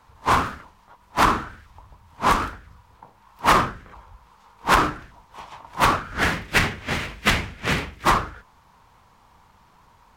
Airy Whooshes
Processed whoosh recordings for your motion graphic, fight scenes... or when you just need a little whoosh to you sound design :) Add reverb if needed and it's ready to go.
If you use them you can send me a link.
Whoosh, processed, powerful, heavy, Airy, fly-by, fast